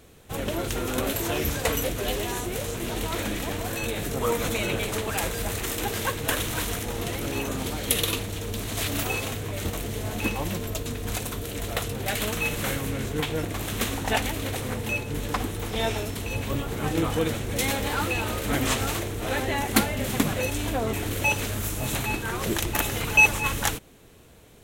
Dutch supermarket
A walk through a dutch supermaket with my Sennheiser Ambeo headset. Halfway the file I'm waiting at the cash desk and recorded some dutch chitchat.